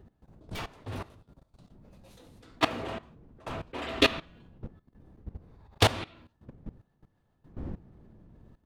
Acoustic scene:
kitchen